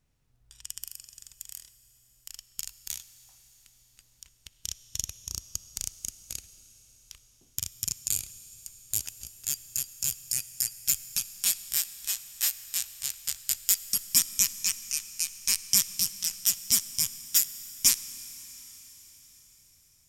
Knife-Spoon
Using a serrated knife on the edge of a small spoon, recorded with Neumann TLM103
knife, metal, rattling, saw, serrated, small, spoon